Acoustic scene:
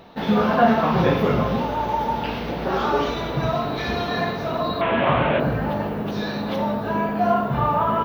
cafe